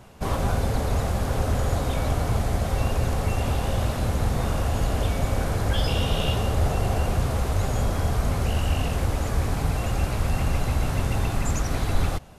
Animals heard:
Black-capped Chickadee, Red-winged Blackbird, unidentified bird